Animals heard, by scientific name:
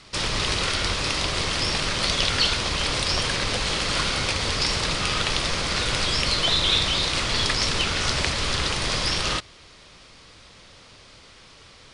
Scinax perereca